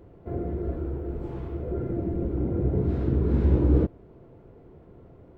train collection - recyclart, brussels
Sounds of trains passing above an art atelier in Brussels, Belgium; the room is right below the railway, so you can hear trains making different kinds of rumbles and noises from the other side of the ceiling.
It was recorded with a Tascam HD-P2 recorder and a Sennheiser MKH50 directional microphone.
I selected only the train-passing moments, there is a metal door shaking on the background and maybe some traffic, but I think it's cool enough.